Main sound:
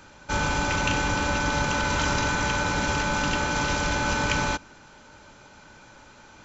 pump